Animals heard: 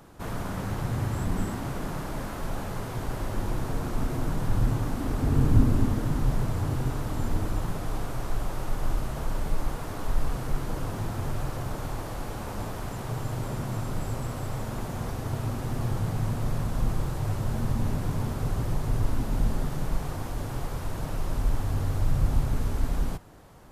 Golden-crowned Kinglet